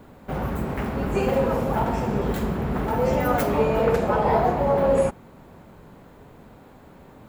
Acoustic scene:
subway station